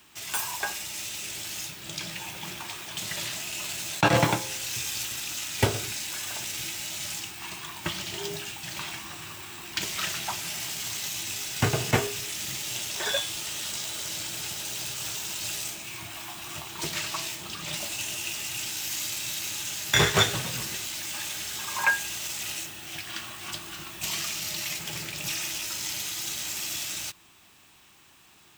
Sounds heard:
cutlery dishes, running water